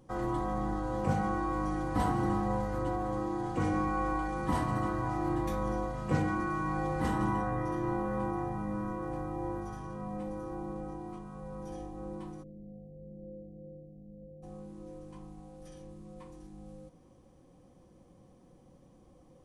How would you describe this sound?
grandfather's clock
Sound of grandfather clock striking. The sound dies out and then the clock keeps on ticking for a while.
bell, clock, grandfather, grandfather-clock, grandfathers-clock, hour, tac, tic, tick, ticking, time